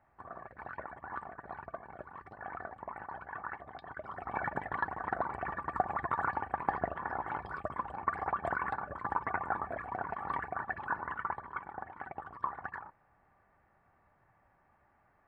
sink washbasin faucet hydrophone03
A hydrophone in a full washbasin, which is filled with water.
dribble, faucet, hydrophone, sink, underwater, washbasin, washbowl, water